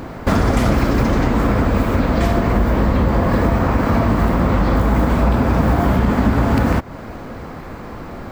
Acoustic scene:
residential area